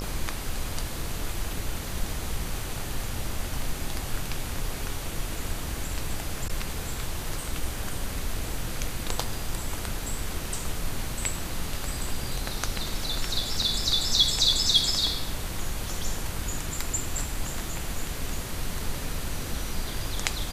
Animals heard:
Black-throated Green Warbler, Eastern Chipmunk, Ovenbird